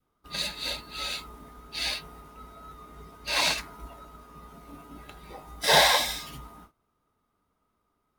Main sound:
sniff